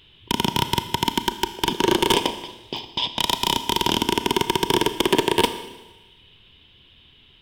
piezo friction
friction with a piezo transducer